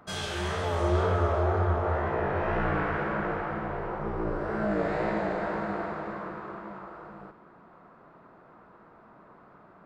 eventsounds3 - intros b
I made these sounds in the freeware midi composing studio nanostudio you should try nanostudio and i used ocenaudio for additional editing also freeware
intros, intro, sound, effect, game, clicks, desktop, click, blip, sfx, application, startup, event, bootup, bleep